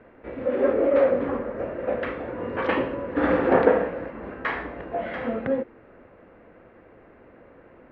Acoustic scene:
cafe